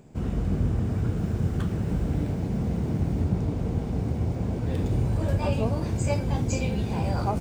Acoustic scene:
subway